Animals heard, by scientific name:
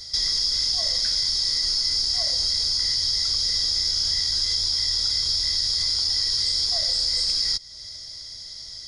Physalaemus cuvieri